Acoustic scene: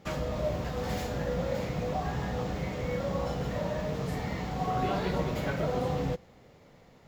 restaurant